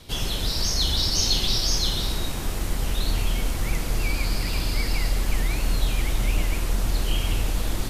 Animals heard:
Common Yellowthroat, Eastern Wood pewee, Ovenbird, Pine Warbler, Red-eyed Vireo, Rose-breasted Grosbeak